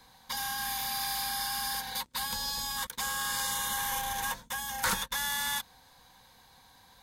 This is the entire sequence of sounds of a Canon MV100 digital video camera opening and then closing its Mini DV cassette door. Complex! Great Japanese engineering.